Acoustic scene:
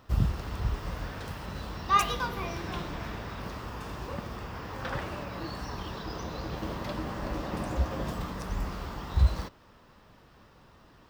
residential area